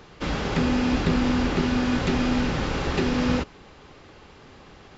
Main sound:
slide rail